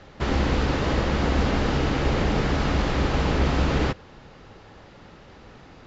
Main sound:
fan